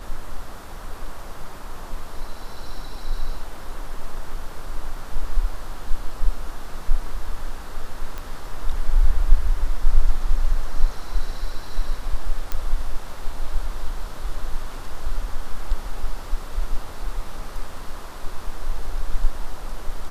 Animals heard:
Pine Warbler